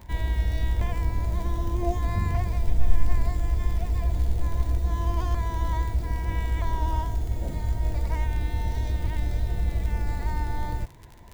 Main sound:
mosquito